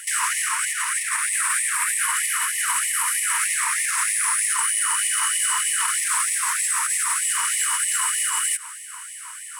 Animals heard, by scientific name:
Oecanthus allardi